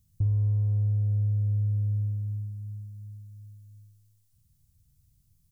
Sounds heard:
bowed string instrument, musical instrument, music